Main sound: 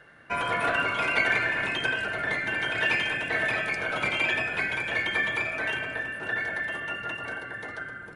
piano